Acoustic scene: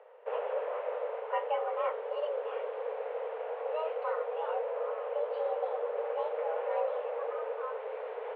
bus